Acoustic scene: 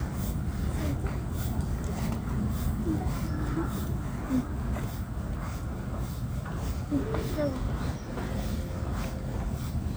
park